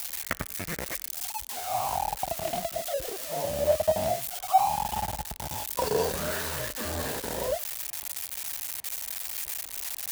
You can make some really funny sounds when doing the dishes! This is a collage of sound snippets of all types and sorts. I decided to create one big file instead of dozens of little ones, so you have to slice it up to pick the right one for your purpose. Ideal for cartoons or funny situations. I apologize for the breathing you hear now and then, I had a cold.